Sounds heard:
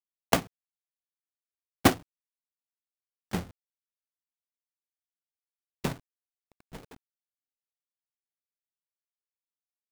thump and thud